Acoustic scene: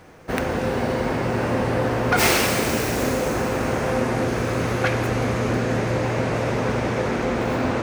subway station